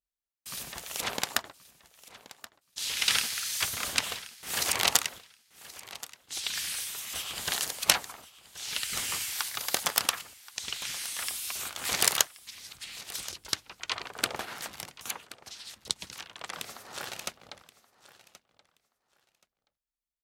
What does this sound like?
Turning pages / Pasando páginas
Some takes on page turning. Recorded with a big diaphragm mic and a cheap pre.
Algunas tomas pasando páginas de un libro. Grabadas con un micrófono de gran diafragma y un previo barato :)
book, libro, page, pages, pagina, paginas, papel, paper, turn, turning